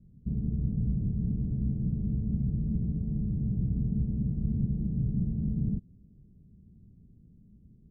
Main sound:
pump